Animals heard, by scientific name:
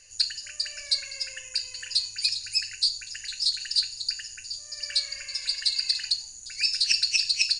Dendropsophus minutus, Dendropsophus nanus, Leptodactylus podicipinus, Physalaemus albonotatus